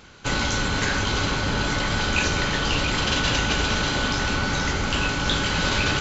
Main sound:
pump